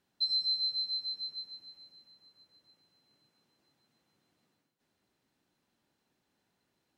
indian bell chime
one single ring of a set of indian finger cymbals. good for when angels get their wings.